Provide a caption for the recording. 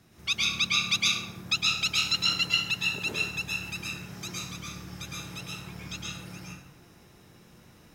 Black-winged Stilts angrily calling as they overfly me